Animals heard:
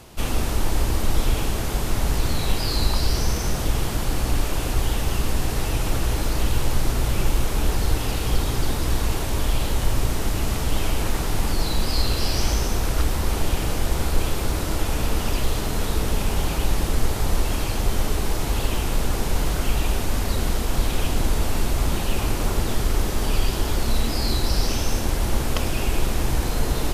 Black-throated Blue Warbler, Red-eyed Vireo